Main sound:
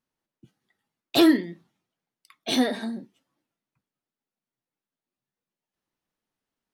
throat clearing